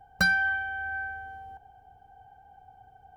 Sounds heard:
harp, musical instrument, music